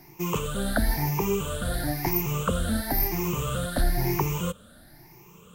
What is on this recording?
loop1 for song
long loop i mad in fl studio
fl, loops, studio, techno